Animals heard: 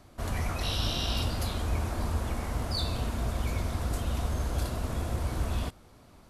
Red-winged Blackbird, unidentified bird